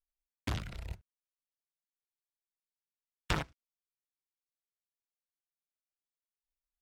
paper towel tear perforated
Paper towel being teared, perforated edge.
Recorded with H5 Zoom with NTG-3 mic.
perforated, fast, tearing, paper, towel, tear, slow